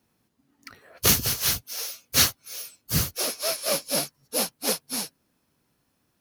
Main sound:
sniff